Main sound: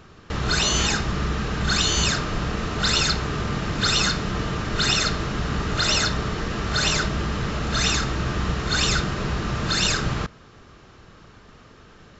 slide rail